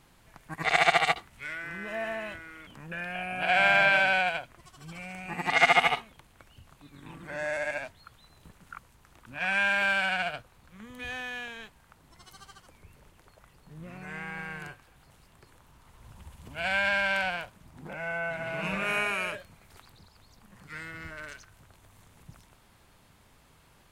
Sheep Lambs Rhos Wales 7pm April 1
Every evening on our stay at this sheep farm, the sheep and their lambs would gather by the fence near to us. It was raining heavily and there was some wind. Recorded on a H4N Pro.
field-recording, Ambiance, Countryside, ambient, spring, lambs, field